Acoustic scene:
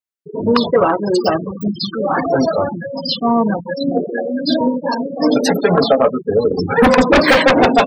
restaurant